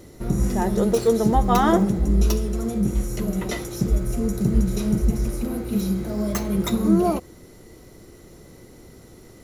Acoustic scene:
restaurant